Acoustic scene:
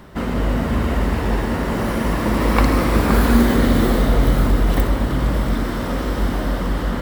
residential area